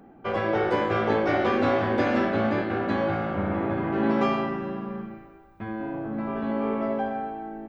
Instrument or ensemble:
solo piano